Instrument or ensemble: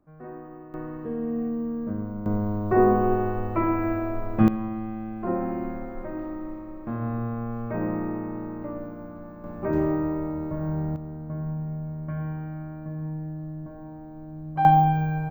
solo piano